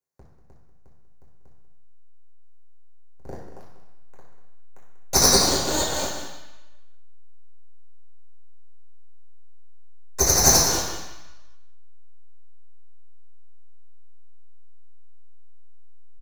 Black Capped Chickadee (Poecile atricapillus). You can also hear the intermittent 'chip' of the Song Sparrow in this recording.
black, capped